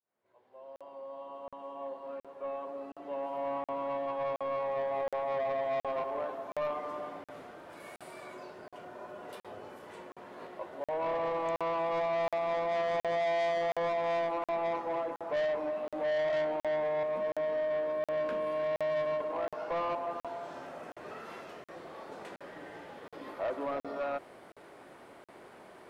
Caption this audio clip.
Mosque Call for Prayer
A recording of a prayer I have done in Sabra Palestenian camp area in Lebanon using a Zoom H4N. Quiet and clear Mosque call with soft background neighberhood with kids and market sounds.
Please use with respect to this religion and any other.
kids, background, city, call-to-prayer, prayer, pray, Palestenian, religion, Camp, Akbar, ambience, Sabra, Lebanon, Mosque, Islam, ambiance, Beirut, Muslim, muezzin, market, Allah, neighbourhood